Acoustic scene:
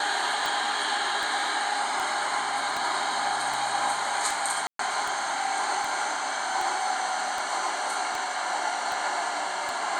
subway